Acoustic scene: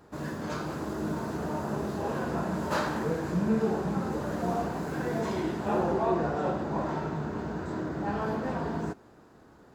restaurant